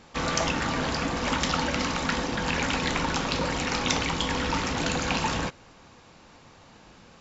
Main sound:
pump